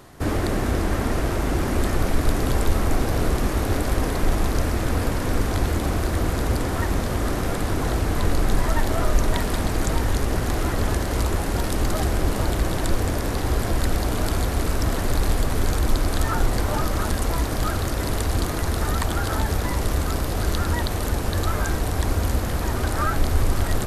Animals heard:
Canada Goose